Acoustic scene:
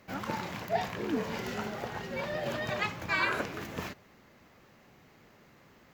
park